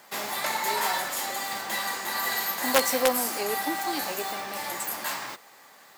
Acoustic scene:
restaurant